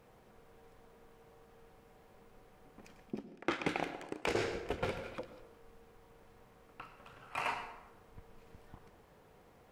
plastic lid opening
opening a plastic container and placing the lid down. recorded using Marantz professional recorder with shotgun mic